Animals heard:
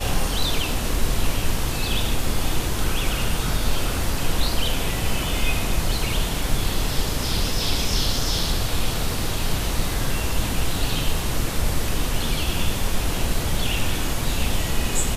Ovenbird, Red-eyed Vireo, Wood Thrush